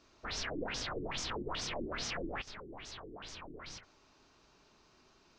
CARDOT Charlotte 2018 son2
The second synthesis sound reminder an alarm that sounded louder and louder. I generate this sound thanks to the invert and reverb effect.